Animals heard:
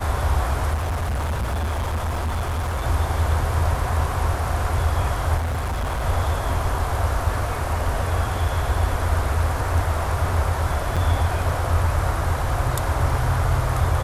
Blue Jay